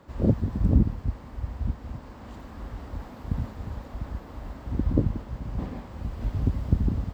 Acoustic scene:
residential area